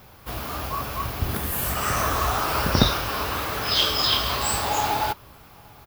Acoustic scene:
park